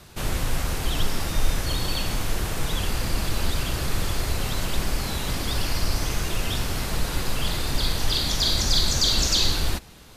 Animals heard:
Black-throated Blue Warbler, Black-throated Green Warbler, Ovenbird, Pine Warbler, Red-eyed Vireo